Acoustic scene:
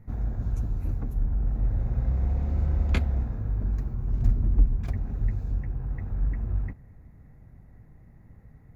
car